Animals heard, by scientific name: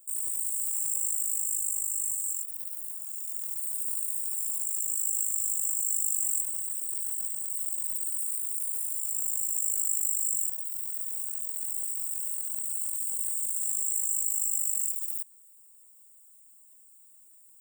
Conocephalus fuscus